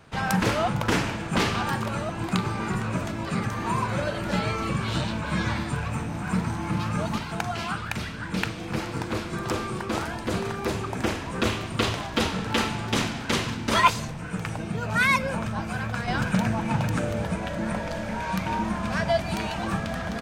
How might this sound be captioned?
Praça do Jardim Grande
Longitude: - 38.96527112
Latitude: - 12.60248032
Elevação: 8 m
Local: Jardim Grande
Bairro: Centro
Data: 10\06\16
Hora: 10:10
Descrição: Crianças dançando no jardim musica indiana
Gravador: Sony D50
Tags (palavras-chave): Cachoeira Jardim Grande Crianças dançando
Duração: 02:00
Autor: Gilmário e Wesley